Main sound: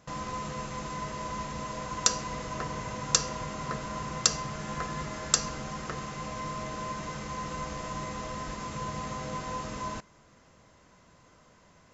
valve